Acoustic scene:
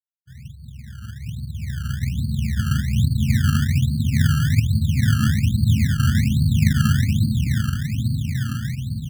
car